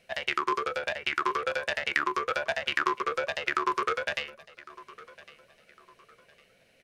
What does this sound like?
jaw harp24
Jaw harp sound
Recorded using an SM58, Tascam US-1641 and Logic Pro
bounce, doing, funny, harp, twang